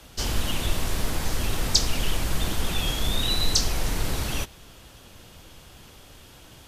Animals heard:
Eastern Chipmunk, Eastern Wood pewee, Red-eyed Vireo